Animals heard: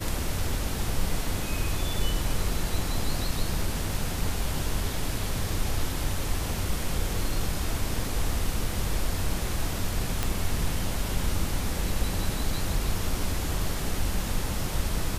Hermit Thrush, Yellow-rumped Warbler